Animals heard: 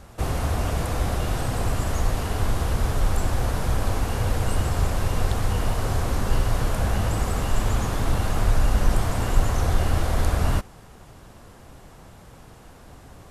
Black-capped Chickadee